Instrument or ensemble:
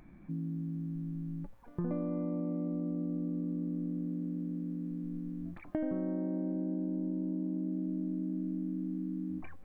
electric guitar